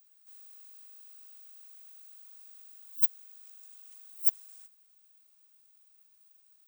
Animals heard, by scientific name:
Poecilimon nobilis